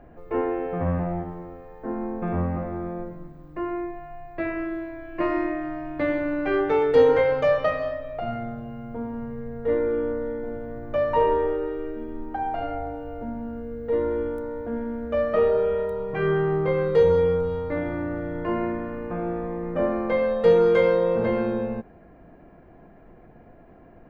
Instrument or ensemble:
solo piano